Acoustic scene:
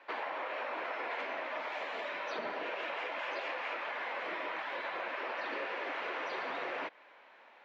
park